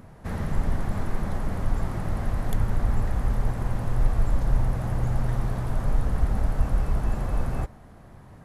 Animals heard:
Tufted Titmouse